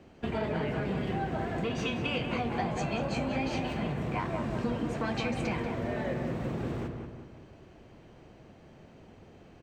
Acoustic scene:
subway